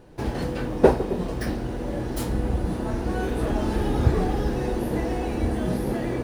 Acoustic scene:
cafe